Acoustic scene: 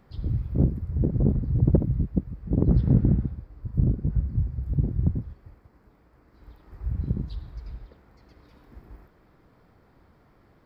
residential area